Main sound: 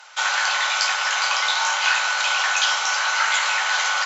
pump